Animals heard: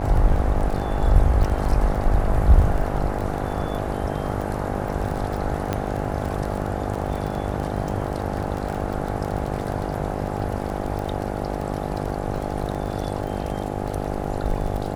Black-capped Chickadee